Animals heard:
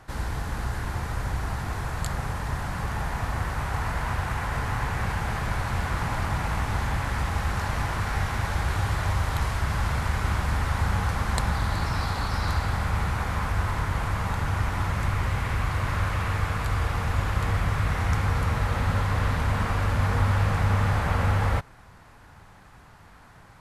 Common Yellowthroat